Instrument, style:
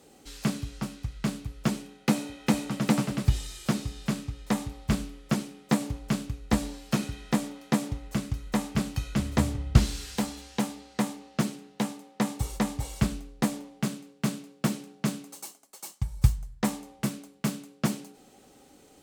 drum kit, soul